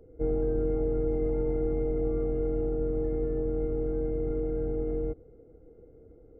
Revelation and Awe
I was trying to make some floaty meditation type music like people use for hypnotherapy and yoga and stuff but accidentally made something fractionally too menacing. To me it sounds like something you might have in the background of a scene where viewer is contemplating an unexpected cosmic vastness or an ancient alien artefact or something otherwise mindblowing but also potentially existentially threatening.
horror, space, galaxy, film, cosmic, exegetical, interstellar, interstitial, cinema, cinematic, atmosphere